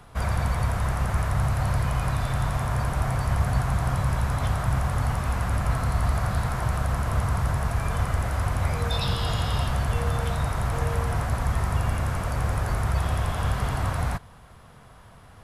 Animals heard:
Red-winged Blackbird